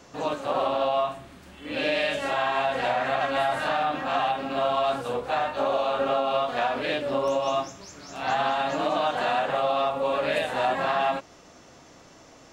Buddhist monks chanting and prostrating themselves in front of Dungeshwari Temple in Gaya Bihar,, India.
Here, Buddhist monks are chanting and prostrating themselves in front of the Dungeshwari Temple, also known as Mahakala Cave, (where Buddha starved himself while meditating during 6 to 7 years). In the background, you can also hear some birds and sounds from the surrounding.
Fade in/out applied in Audacity.
Please note that this audio file is extracted from a video kindly recorded in February 2019 by Dominique LUCE, who is a photographer.